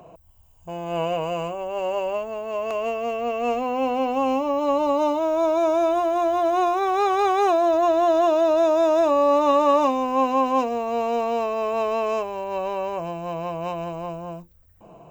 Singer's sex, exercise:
male, scales